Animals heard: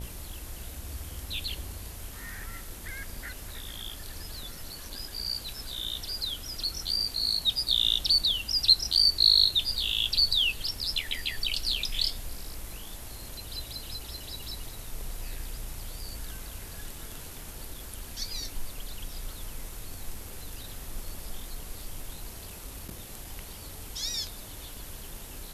Erckel's Francolin, Eurasian Skylark, Hawaii Amakihi